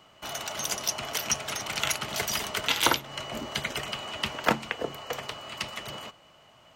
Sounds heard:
keyboard typing, keychain, vacuum cleaner